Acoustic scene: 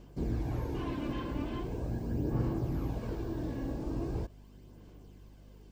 elevator